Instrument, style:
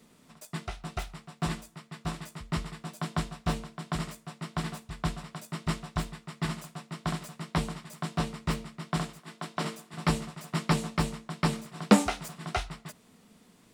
drum kit, latin